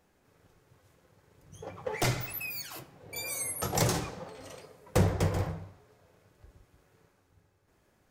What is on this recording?
Public washroom push door open and close x2, squeaky hinges on door, hits door frame hard when closes. Exhaust fan in background